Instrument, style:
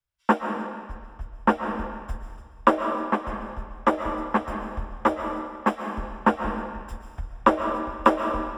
drum kit, rock